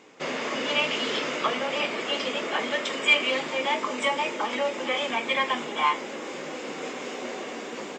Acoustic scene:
subway